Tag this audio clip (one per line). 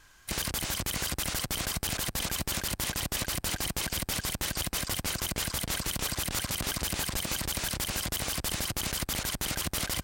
homekeyboard
from
16
lofi
sample